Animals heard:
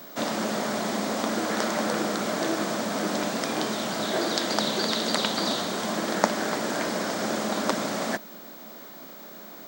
Ovenbird